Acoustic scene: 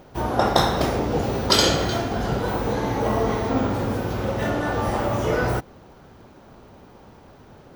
cafe